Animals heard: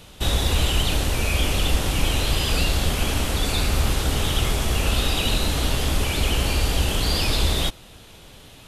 Eastern Wood-Pewee, Red-eyed Vireo